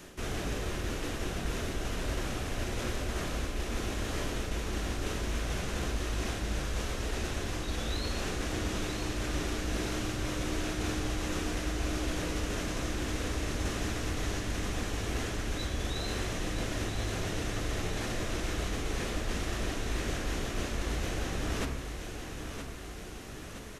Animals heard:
Eastern Wood-Pewee